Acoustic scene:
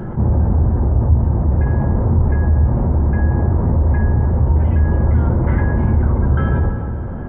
car